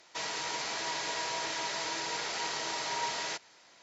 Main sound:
fan